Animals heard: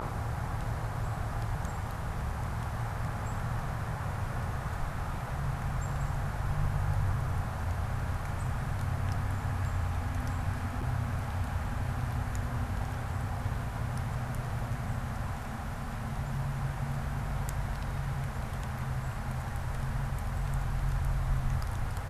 unidentified bird